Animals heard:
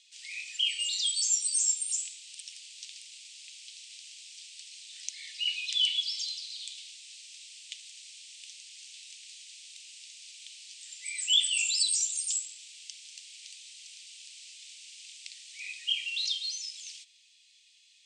Blackburnian Warbler, Ovenbird, Swainson's Thrush